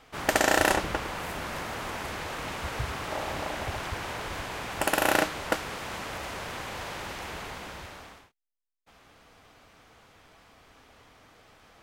Creaking Tree in Liwa Forest
Short sound of the creaking tree taken in Liwa Forest, Masuria, Poland.